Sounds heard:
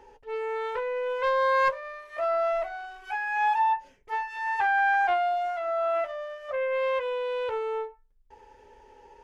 wind instrument and woodwind instrument, musical instrument, music